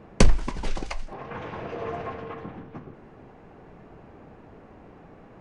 dirt collision
An impact or crash into grass bank
crash, grass, rubble